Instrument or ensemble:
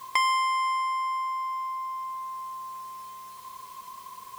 fm piano